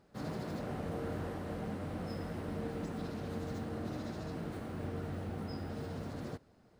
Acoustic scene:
residential area